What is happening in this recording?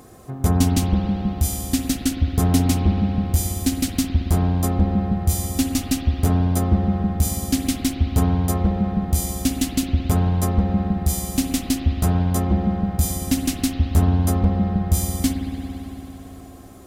Old plastic synth Arpeggion. Bontemp Master
master, synth, tempi, bon